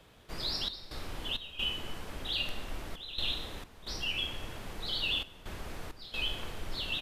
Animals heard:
Red-eyed Vireo